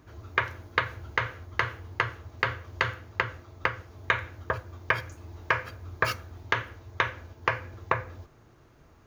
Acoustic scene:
kitchen